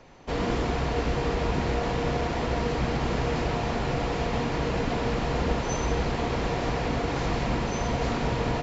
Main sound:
fan